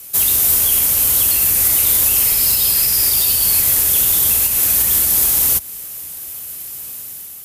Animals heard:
Black-headed Grosbeak, Orange-crowned Warbler